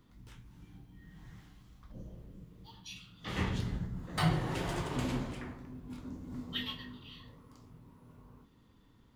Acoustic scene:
elevator